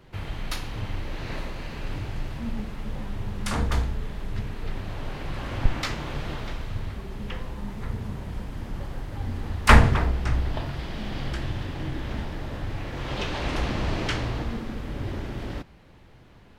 Hotel do Mar 2012-5
Hotel do Mar,Sesimbra, Portugal 19-Aug-2012 23:10, recorded with a Zoom H1, internal mic with standard windscreen.
Ambiance recording.
Everybody seems to have gone to bed now. There is no noise comming from the street or the hotel bar. You can hear me walking away from the recorder in the my room balcony, gettting into the room and closing the door. My wife is in the room watching TV (you can briefly hear the TV when I open the balcony door to go to the room).
ambiance, August, balcony, closing-door, footsteps, hotel, night, Portugal, quiet, sea, Sesimbra, Summer, waves